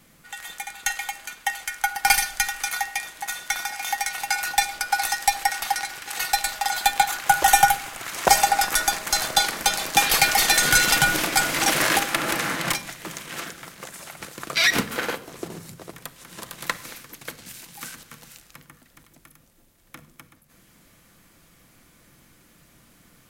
Pororeki ja kello, tulo / Reindeer, sledge, sleigh-bell, approaching at a trot in a frost with the bell clanging, stopping, big freeze
Poro ja reki lähestyy ravia ja pysähtyy kohdalle kovassa pakkasessa kello soiden.
Paikka/Place: Suomi / Finland / Inari, Lisma
Aika/Date: 13.01.1977
Aisakello, Christmas, Field-Recording, Finland, Finnish-Broadcasting-Company, Freeze, Frost, Joulu, Lapland, Lappi, Lumi, Pakkanen, Sleigh-Bell, Snow, Soundfx, Suomi, Talvi, Tehosteet, Winter, Yle, Yleisradio